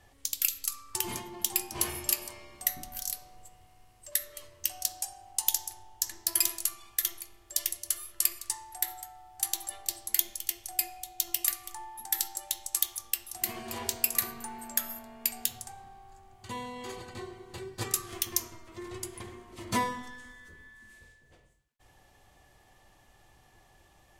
Recording of a crackling broken music box that someone sent to me for sounddesigning purposes. I recorded it through a pair of Neumann KLM 102, throwing it into a grand piano. The room was quite a bit reverberant.
broken, piano, musicbox, experimental, cracking, acoustic, music-box, dare-9